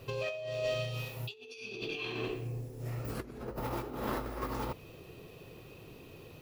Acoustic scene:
elevator